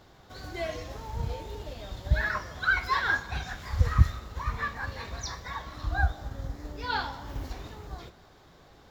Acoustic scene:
park